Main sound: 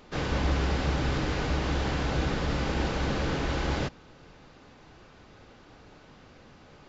fan